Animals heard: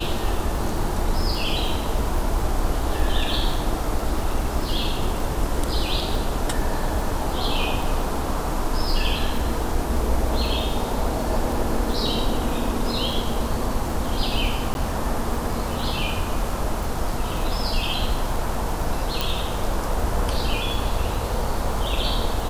Blue Jay, Eastern Wood pewee, Red-eyed Vireo